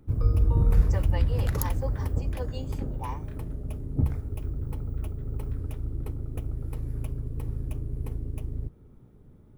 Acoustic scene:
car